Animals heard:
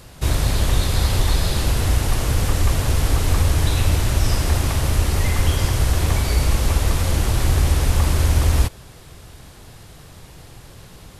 Gray Catbird